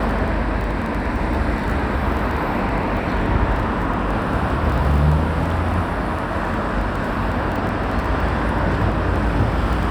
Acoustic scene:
residential area